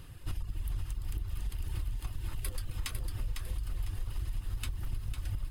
Recording of the fire crackling in fireplace in early spring mid-afternoon.
Recorded with Zoom H1
No eq or effects added. Recording levels normalized in Sound Forge Pro.
Enjoy!